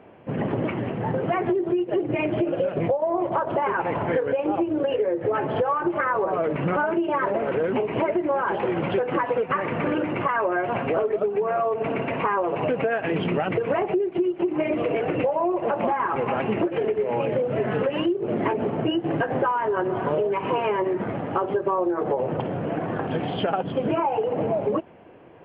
Refuge protest
A Refugee protest in Federation Square, Melbourne late 2013 in passing, recorded a segment from tram stop at Flinders st, on Lifes Good mobile phone, lo fi sample converted in softare